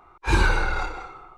A powerful low pitched voice sound effect useful for large creatures, such as orcs, to make your game a more immersive experience. The sound is great for attacking, idling, dying, screaming brutes, who are standing in your way of justice.
arcade, brute, deep, fantasy, game, gamedev, gamedeveloping, games, gaming, indiedev, indiegamedev, low-pitch, male, monster, Orc, RPG, sfx, Speak, Talk, troll, videogame, videogames, vocal, voice, Voices